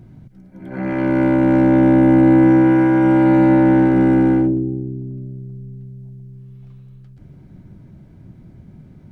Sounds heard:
bowed string instrument, musical instrument, music